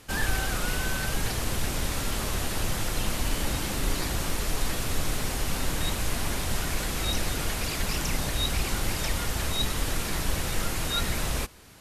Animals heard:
Pygmy Batis